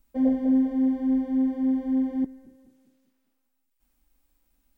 THE REAL VIRUS 09 - SUB BAZZ - C4
Big bass sound, with very short attack and big low end. High frequencies get very thin... All done on my Virus TI. Sequencing done within Cubase 5, audio editing within Wavelab 6.
bass, multisample